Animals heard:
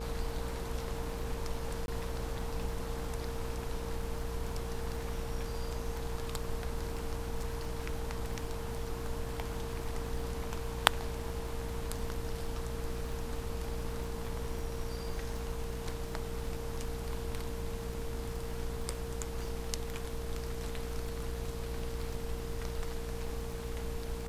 Black-throated Green Warbler, Ovenbird